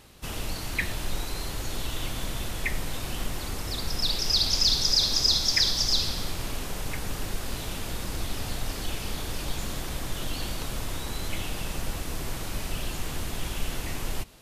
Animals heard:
Eastern Wood pewee, Hermit Thrush, Ovenbird, Red-eyed Vireo